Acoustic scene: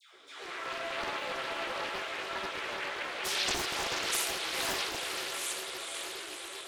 subway